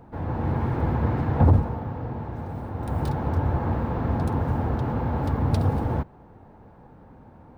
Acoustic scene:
car